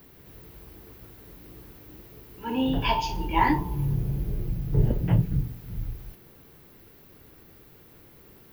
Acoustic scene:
elevator